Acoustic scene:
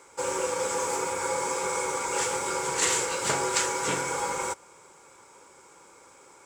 restroom